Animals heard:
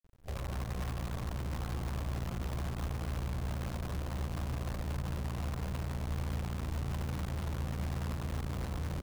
Red-eyed Vireo